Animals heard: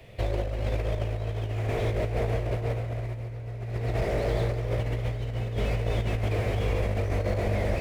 Common Yellowthroat, Gray Catbird, Veery, Yellow Warbler